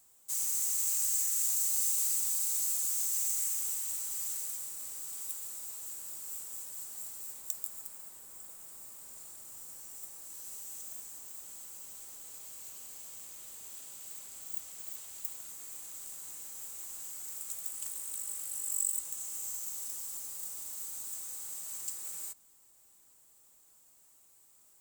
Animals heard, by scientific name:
Tettigonia cantans